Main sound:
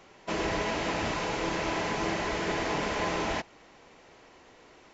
fan